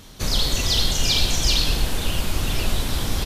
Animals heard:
Hermit Thrush, Ovenbird, Red-eyed Vireo